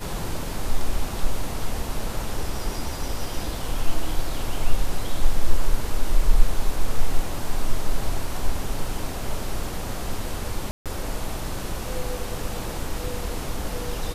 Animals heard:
Mourning Dove, Purple Finch, Yellow-rumped Warbler